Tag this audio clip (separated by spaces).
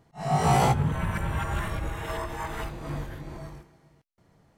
game metallic transformer abstract moves morph glitch transition organic drone dark transformation futuristic hit impact opening woosh destruction cinematic